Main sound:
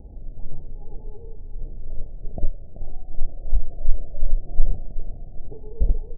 mosquito